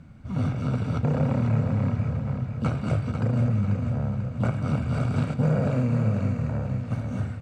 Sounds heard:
growling, dog, domestic animals and pets, animal